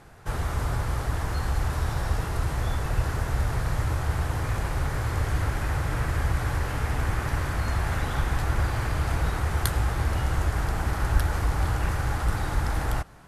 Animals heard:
unidentified bird